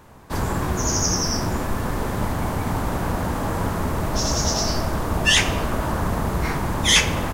Another recording with my latest toy: the Zoom H2, again with the build in microphones, this time a magpie had to "talk" into the recorder.